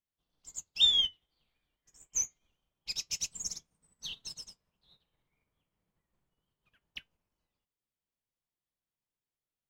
140809 FrybgWb CompostHeap Evening F
A summer evening in a vineyard by the German town of Freyburg on Unstrut.
The recording abounds with natural background noises (wind in trees, birds, insects).
The recorder is located next to a compost heap at the bottom of the vineyard, facing across the valley below.
These are the FRONT channels of a 4ch surround recording.
Recording conducted with a Zoom H2, mic's set to 90° dispersion.